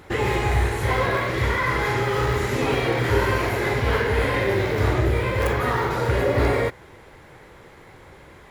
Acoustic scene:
crowded indoor